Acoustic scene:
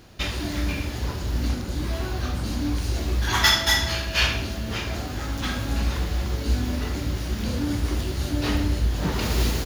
restaurant